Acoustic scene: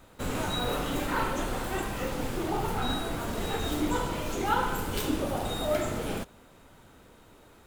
subway station